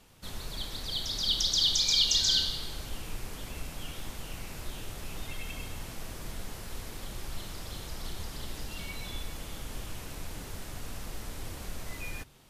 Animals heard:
Ovenbird, Scarlet Tanager, Wood Thrush